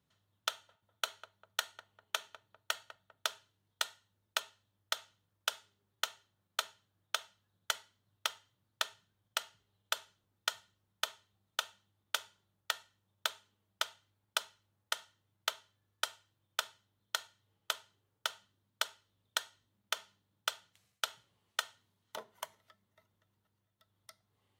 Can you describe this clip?
A Wittner Taktell Piccolo metronome playing at 108 BPM
Recorded in mono with an AKG 414, Fredenstein mic amp, RME Fireface interface into Pro Tools. Timing corrected.
Wittner, 108, clockwork